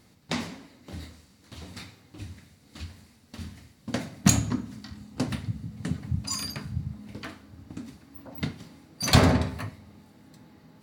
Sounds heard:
door open close, footsteps